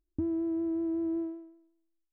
Basic saw wave 4 E4
This sample is part of the "Basic saw wave 4" sample pack. It is a
multi sample to import into your favorite sampler. It is a basic saw
waveform.There is quite some low pass filtering on the sound. There is
also a little overdrive on the sound, which makes certain frequencies
resonate a bit. The highest pitches show some strange aliasing pitch
bending effects. In the sample pack there are 16 samples evenly spread
across 5 octaves (C1 till C6). The note in the sample name (C, E or G#)
does indicate the pitch of the sound. The sound was created with a
Theremin emulation ensemble from the user library of Reaktor. After that normalizing and fades were applied within Cubase SX.
multisample, reaktor